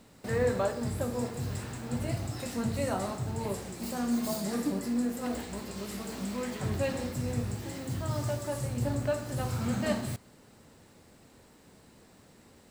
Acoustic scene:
cafe